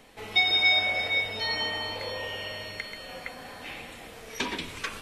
lift uam 100311
10.03.2011: about 17.40. lift ride up-down. Sw. Marcin street, building of Historical Department where I work.
ventiletion, air-conditioning, lift, machine, field-recording, fan